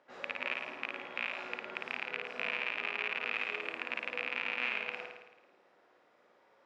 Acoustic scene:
cafe